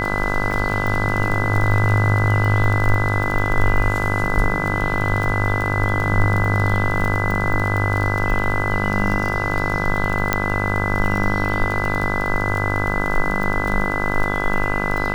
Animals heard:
Black-throated Green Warbler, Broad-winged Hawk, Chestnut-sided Warbler, Red-eyed Vireo, Wood Thrush